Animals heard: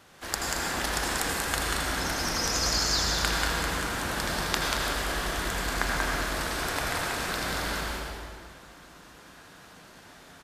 Chestnut-sided Warbler